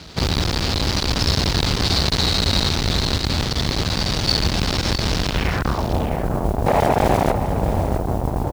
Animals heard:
Black-throated Green Warbler, Ovenbird, Winter Wren